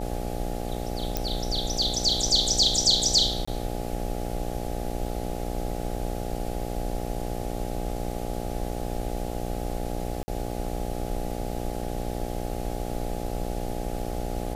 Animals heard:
Ovenbird